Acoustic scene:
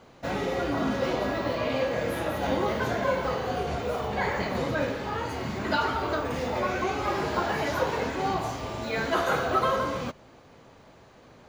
crowded indoor